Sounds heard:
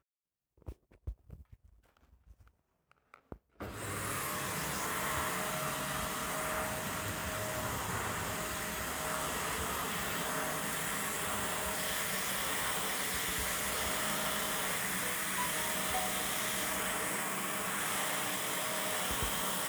phone ringing, vacuum cleaner